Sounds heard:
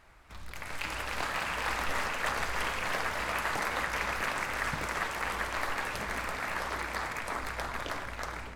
applause, human group actions